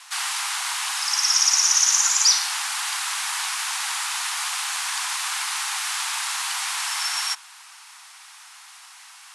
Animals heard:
Black-throated Green Warbler, Northern Parula